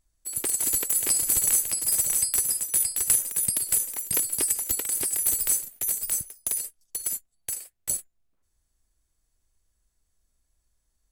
Composite several recordings of large coins (silver dollars, Ike dollars, 50 cent pieces) dropped on a carpet from about 25cm. The aim was to make it sound like lots of money was falling out of a secret compartment - much like a slot machine.